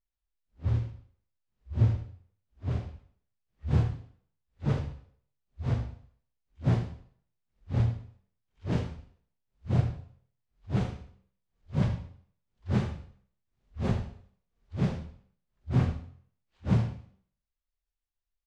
swipes and whooshes boompole low slow and long swings stereo ORTF 8040
This sound effect was recorded with high quality sound equipment and comes from a sound library called Swipes And Whooshes which is pack of 66 high quality audio files with a total length of 35 minutes. In this library you'll find different air cutting sounds recorded with various everyday objects.
tennis, body, racket, swipes, punch, box, attack, fast, whooshes, whoosh, combat, swing, beat, swings, martial-arts, foley, kickbox, whip, battle, swipe, fighting